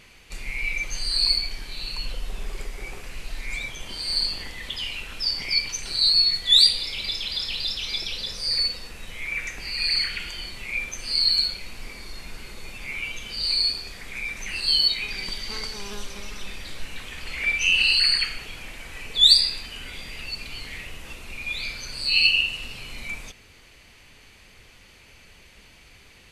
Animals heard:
Apapane, Hawaii Amakihi, Iiwi, Omao